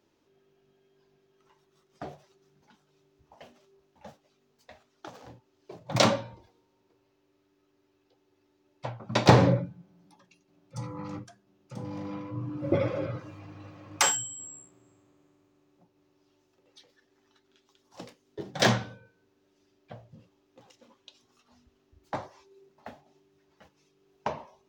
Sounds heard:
footsteps, microwave